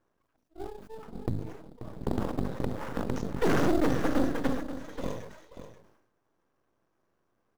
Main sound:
cough